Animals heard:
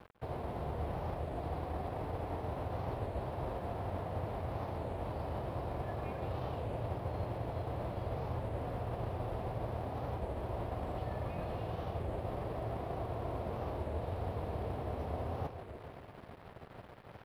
American Goldfinch, Black-capped Chickadee, Blue Jay, Eastern Phoebe, Red-winged Blackbird